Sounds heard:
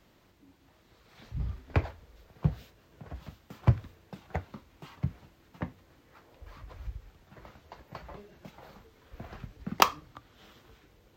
footsteps, light switch